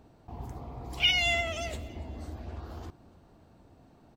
Content warning
meow cat kitty purring animal feline meowing purr kitten